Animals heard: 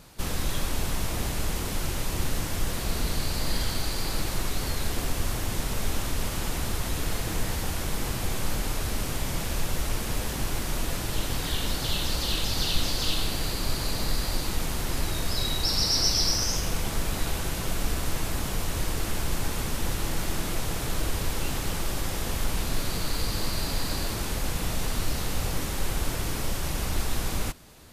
Black-throated Blue Warbler, Ovenbird, Pine Warbler